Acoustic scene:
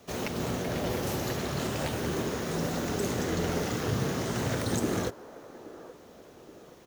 residential area